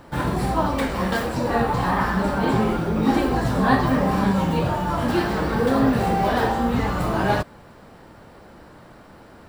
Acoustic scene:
cafe